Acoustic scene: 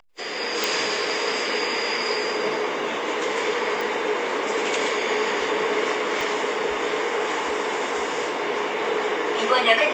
subway